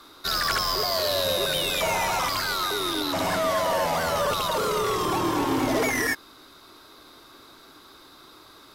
block box 4
using a frequency filter by setting its Oscillations in variable arrays I was able to make most of these sounds. Also vocoding and feedbacks and feed throughs were happening. then they were altered in audacity.